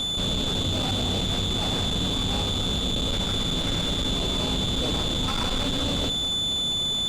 Recording of a pedestrian zone. People talking (German, but incomprehensible). Recorded on an Edirol R-09 with built-in mics.
city, pedestrian, zone